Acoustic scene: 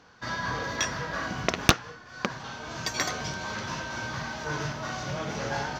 crowded indoor